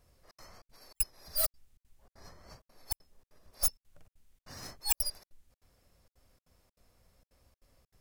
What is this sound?
Dish soap whistle
Whistling noise produced by squeezing a half-filled plastic bottle of dish soap. Recorded using a Roland Edirol at the recording studio in CCRMA at Stanford University.
aip09, air, bottle, cap, soap, whistle